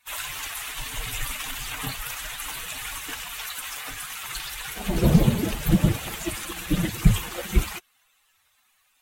Ambeo binaural, Summer rains and thunderstorm
Summer rains and thunderstorm recorded on an iPhone SE with the Sennehiser Ambeo in-ear binaural microphones. Levels normalized to 0dB.
Ambeo, field-recording, rain, Sennheiser, summer, thunder